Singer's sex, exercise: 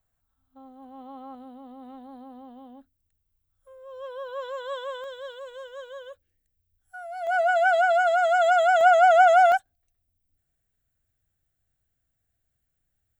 female, long tones